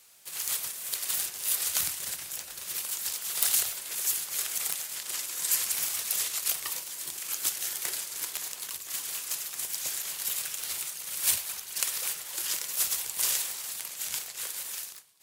Foliage Rustling 001
The sound of rustling around through leaves or a bush of some kind.